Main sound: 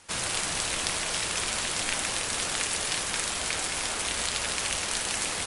rain